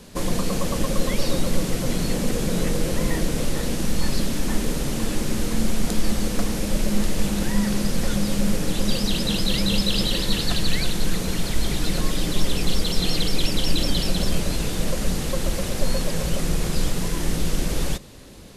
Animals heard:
Chinese Hwamei, Hawaii Amakihi, Warbling White-eye